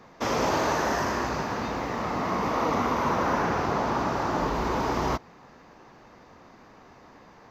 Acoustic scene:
street